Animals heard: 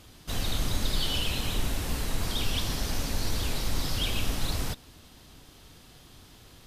Black-throated Blue Warbler, Hermit Thrush, Mourning Warbler, Red-eyed Vireo